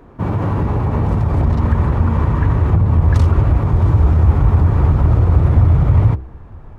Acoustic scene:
car